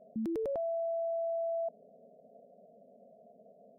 tones of victory
A very old-school victory-like sounds. Basically a bunch of tones in Audacity! yay!
8bit, tone, victory, melody, sine-tone, lcd-game, sine